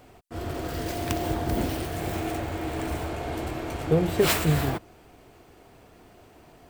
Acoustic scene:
subway